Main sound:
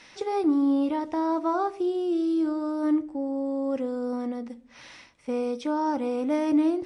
singing